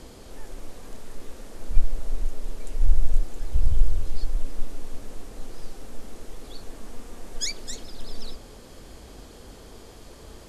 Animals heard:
Chinese Hwamei, Hawaii Amakihi